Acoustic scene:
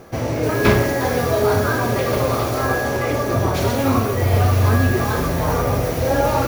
cafe